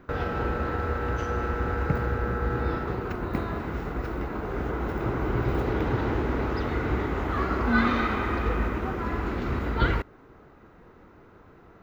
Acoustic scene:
residential area